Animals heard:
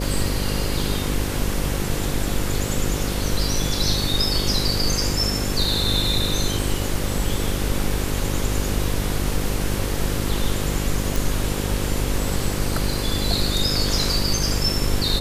Black-capped Chickadee, Golden-crowned Kinglet, Pine Warbler, Winter Wren